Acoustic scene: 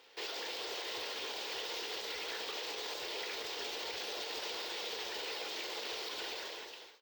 restroom